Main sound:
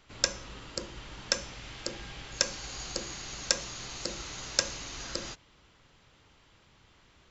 valve